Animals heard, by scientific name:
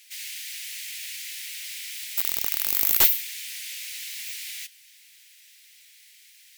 Poecilimon obesus